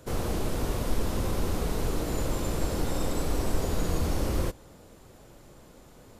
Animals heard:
Golden-crowned Kinglet, Winter Wren